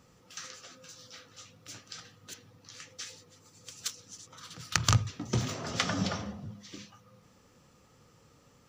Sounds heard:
footsteps, wardrobe drawer open close